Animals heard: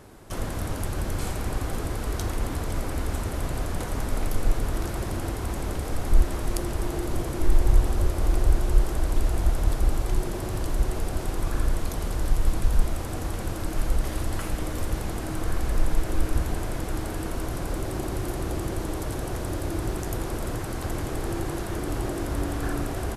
Red-bellied Woodpecker